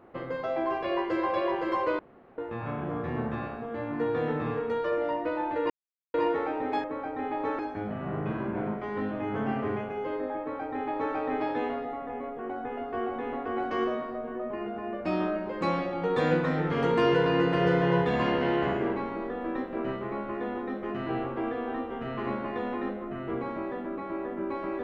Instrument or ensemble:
solo piano